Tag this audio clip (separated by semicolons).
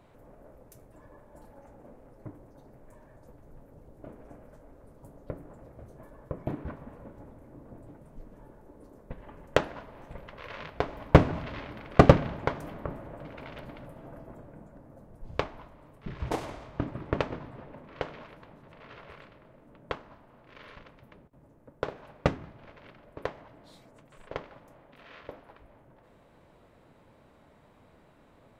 ambiance; ambience; battle; bomb; boom; explosion; explosions; field-recording; fire-crackers; firecrackers; fire-works; fireworks; neighborhood; new-years-eve; suburban; suburbs; war